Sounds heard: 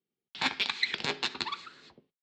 squeak